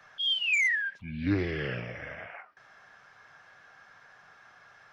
MISSION SUCCESS!
Mission, Win